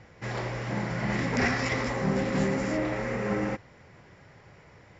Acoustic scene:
cafe